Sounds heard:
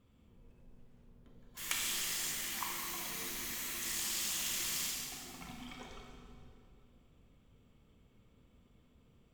water